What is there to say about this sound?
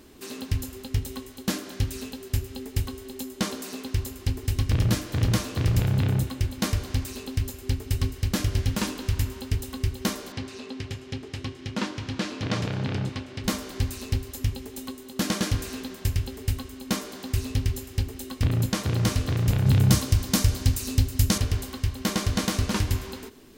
Creepy, secret agent-ish loop. Loop was created by me with nothing but sequenced instruments within Logic Pro X.
dark, loop, creepy, sneaky, music, loops, agent, epic, secret